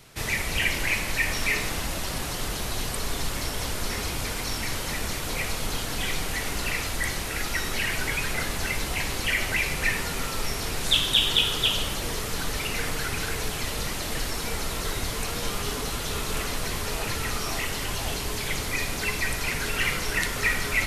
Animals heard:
Yellow-whiskered Greenbul